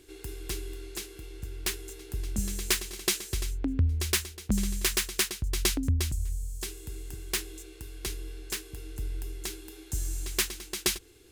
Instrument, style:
drum kit, latin